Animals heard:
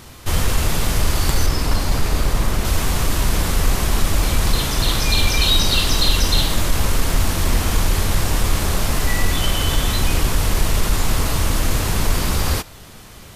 Dark-eyed Junco, Hermit Thrush, Ovenbird